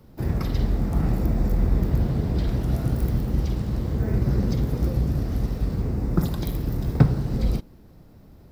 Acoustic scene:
residential area